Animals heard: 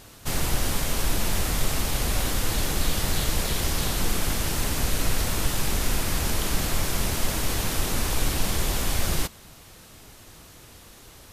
Ovenbird